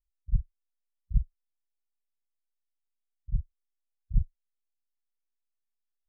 heartbeat-20bpm
A synthesised heartbeat created using MATLAB.
body, heart, heart-beat, heartbeat, human, synthesised